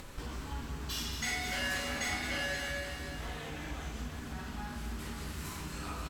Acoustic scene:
restaurant